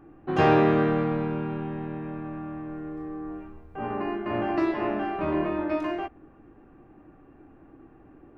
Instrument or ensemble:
solo piano